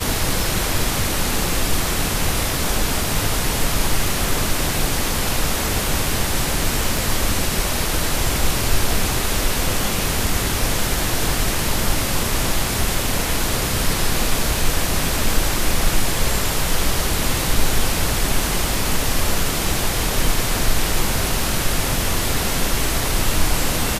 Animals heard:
Golden-crowned Kinglet, Red-breasted Nuthatch